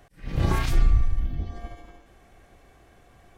Magic Strike
Magic metal effect, synthesized in Reaper
wizard, effect, spell, game, magic